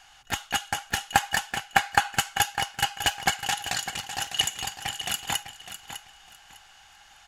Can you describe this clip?
Ice Cubes Glass Shake 06
Ice cubes being shaken in a glass